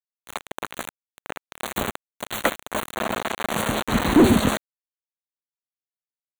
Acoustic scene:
residential area